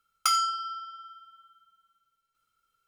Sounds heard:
bell